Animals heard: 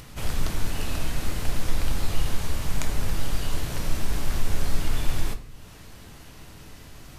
Red-eyed Vireo